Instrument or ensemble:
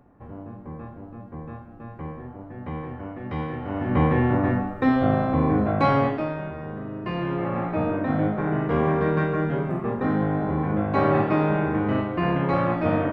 solo piano